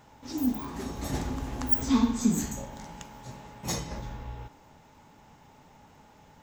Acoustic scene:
elevator